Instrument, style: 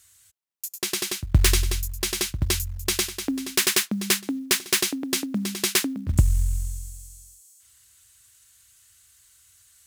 drum kit, hiphop